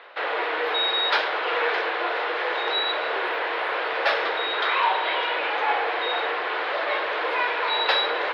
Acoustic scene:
subway station